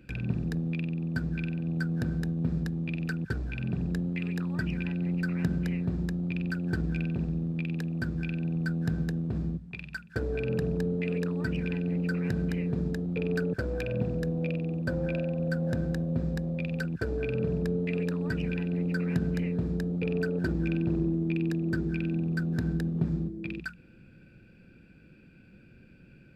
improvised piece on Electribe SX1